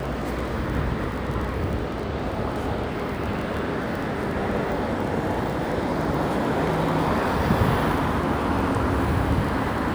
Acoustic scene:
residential area